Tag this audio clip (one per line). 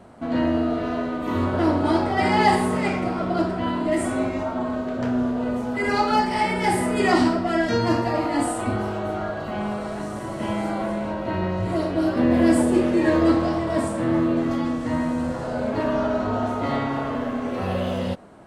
Baptist
catholic
Celebes
Christian
church
congregation
field-recording
holy
Minahasan
Minister
prayer
priest
raspy
religion
religious
singing
Sulawesi
voice
worship